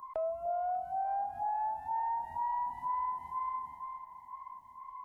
bumbling around with the KC2
electric, kaossilator2, sound